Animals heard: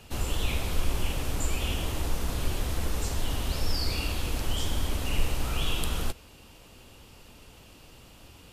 Black-capped Chickadee, Eastern Wood pewee, Red-eyed Vireo, Scarlet Tanager